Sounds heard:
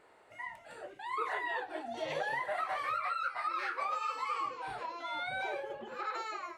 giggle, laughter, human voice